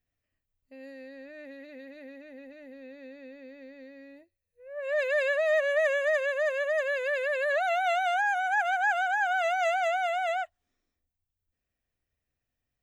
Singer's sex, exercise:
female, long tones